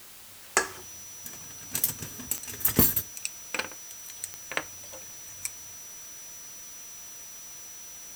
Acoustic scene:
kitchen